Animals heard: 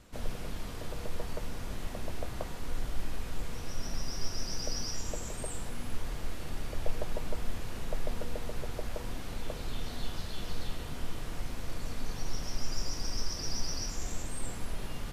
Blackburnian Warbler, Hermit Thrush, Ovenbird, Yellow-bellied Sapsucker